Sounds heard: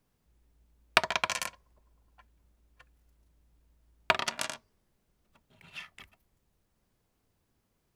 wood